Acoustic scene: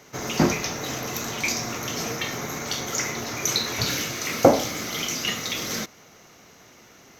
restroom